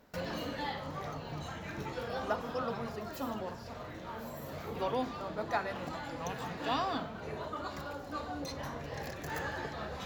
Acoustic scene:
restaurant